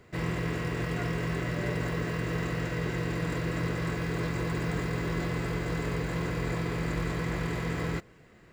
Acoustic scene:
kitchen